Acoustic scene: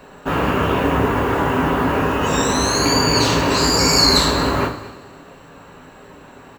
park